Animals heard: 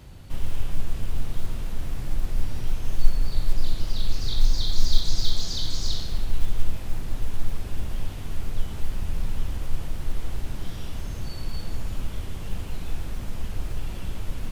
Black-throated Green Warbler, Ovenbird